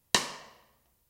prac - sidestick
drums, percussion, sidestick, wood-block